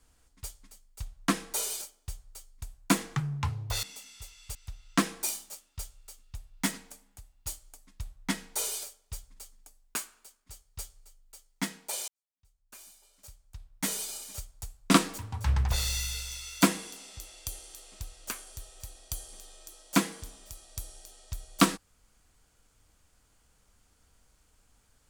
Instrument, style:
drum kit, blues